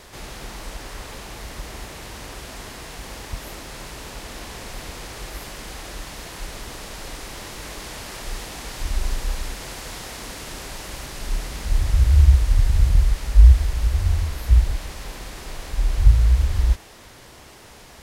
breeze tree
wind tree leaves garden contryside